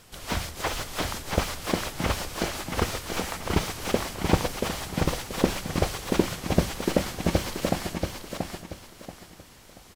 carpet 10c startassneakers run
Running on carpet: low sneakers. Recorded with a ZOOM H2 in a basement of a house, normalized with Audacity.
footstep, steps, footsteps